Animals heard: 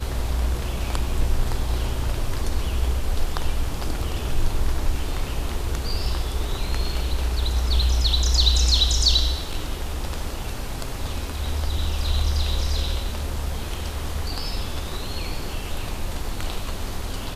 Eastern Wood pewee, Ovenbird, Red-eyed Vireo